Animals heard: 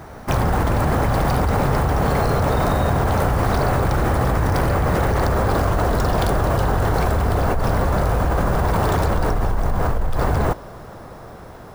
Black-capped Chickadee